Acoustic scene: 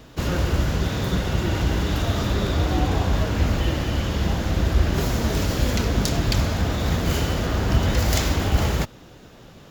residential area